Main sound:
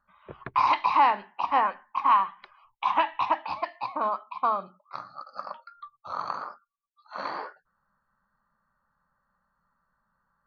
throat clearing